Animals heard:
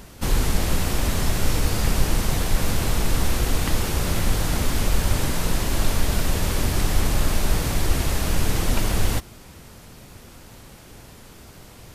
Black-throated Green Warbler